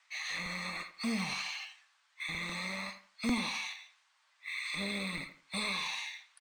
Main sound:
sigh